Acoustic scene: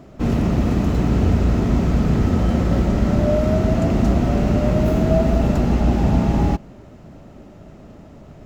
subway